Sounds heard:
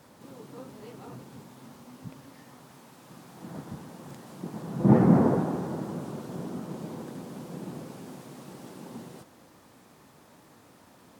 thunder, rain, water, thunderstorm